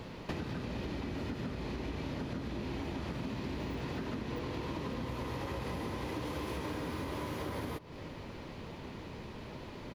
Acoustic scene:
subway station